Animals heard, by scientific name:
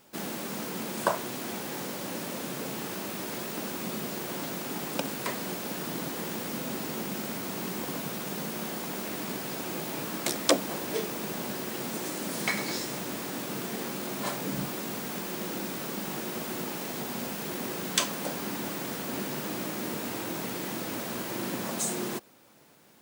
Chorthippus mollis